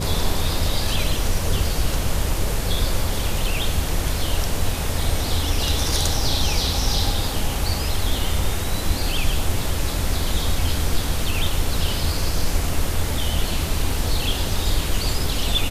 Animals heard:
Black-throated Blue Warbler, Eastern Wood pewee, Ovenbird, Red-eyed Vireo